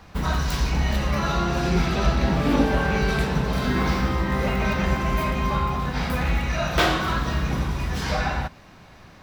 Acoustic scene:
restaurant